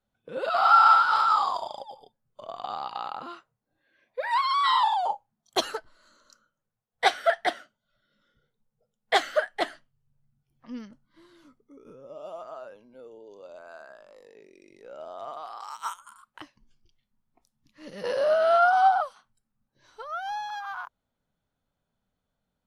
Monster/Zombie & Coughing sounds
solo, coughing, creature, cough, roar, horror, growl, beast, monster, zombie, undead, snarl, voice, dead-season, scary